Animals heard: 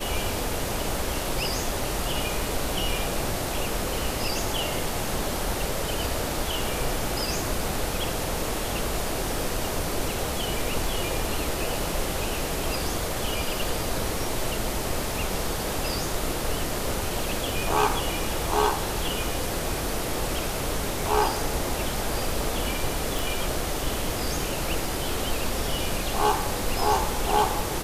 American Robin, Common Raven, Pacific-slope Flycatcher